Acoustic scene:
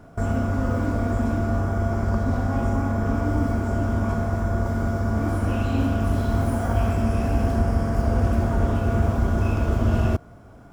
subway station